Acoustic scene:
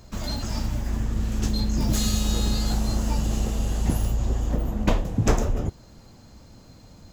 bus